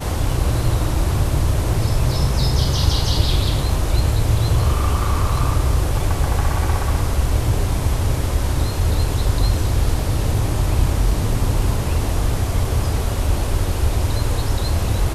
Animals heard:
American Goldfinch, Northern Waterthrush, unidentified bird